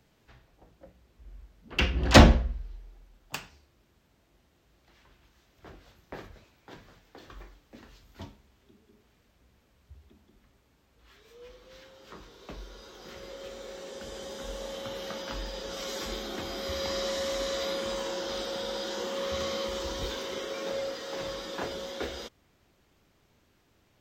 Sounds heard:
door open close, footsteps, light switch, phone ringing, vacuum cleaner